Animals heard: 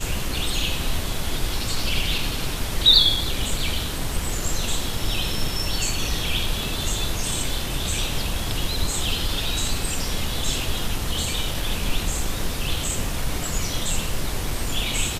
Black-capped Chickadee, Black-throated Green Warbler, Blue-headed Vireo, Eastern Wood pewee, Red-eyed Vireo, Unknown Mammal